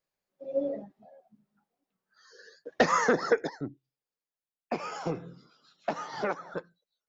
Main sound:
cough